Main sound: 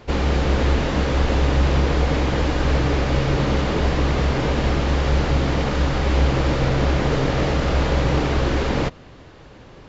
fan